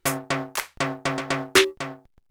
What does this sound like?
Food beats 3
Roland MC-303 drumkit.
old-school, mc303